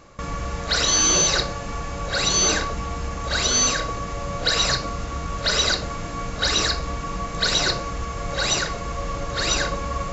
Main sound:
slide rail